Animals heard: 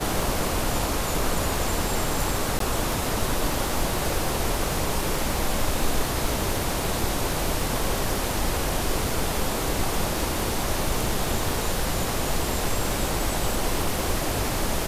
Golden-crowned Kinglet